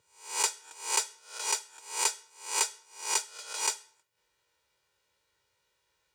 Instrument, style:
drum kit, hiphop